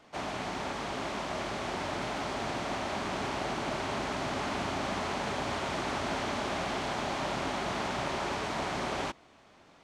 Strong Waterfall Norway RF
recorder edirol r09, little eq, strong almost static waterfall